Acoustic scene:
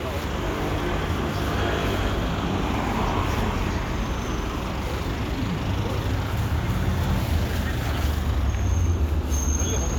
street